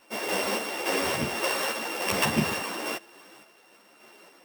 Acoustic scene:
residential area